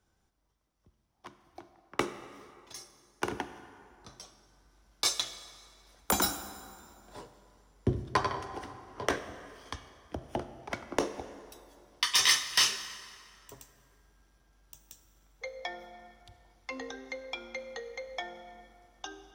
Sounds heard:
cutlery dishes, phone ringing